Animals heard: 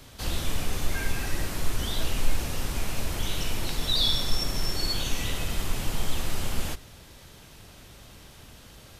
Black-throated Green Warbler, Red-eyed Vireo, Wood Thrush